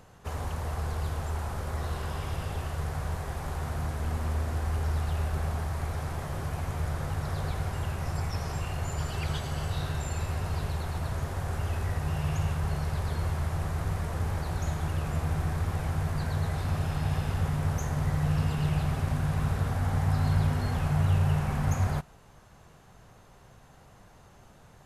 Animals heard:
American Goldfinch, Northern Cardinal, Red-winged Blackbird, Song Sparrow